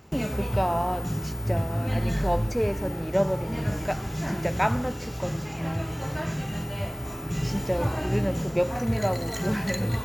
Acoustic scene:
cafe